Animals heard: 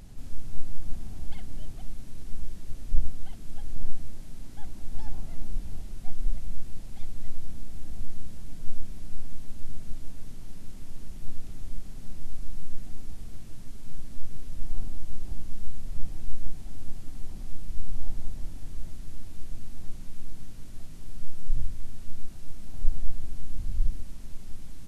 Hawaiian Petrel